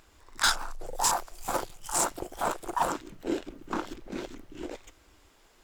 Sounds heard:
chewing and mastication